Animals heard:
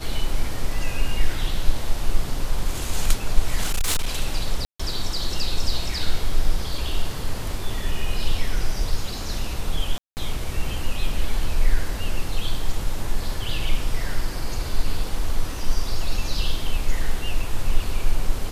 American Robin, Chestnut-sided Warbler, Ovenbird, Pine Warbler, Red-eyed Vireo, Scarlet Tanager, Wood Thrush